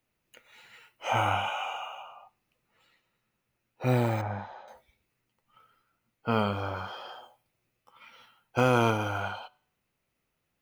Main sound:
sigh